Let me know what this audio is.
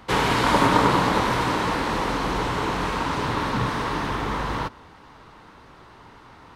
Night Traffic
A few minutes of sparse nighttime traffic in an empty, otherwise quiet street. A few single cars driving by in some distance, followed by a train and a bus... somewhat relaxing.